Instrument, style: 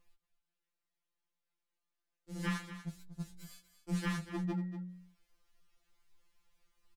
drum kit, funk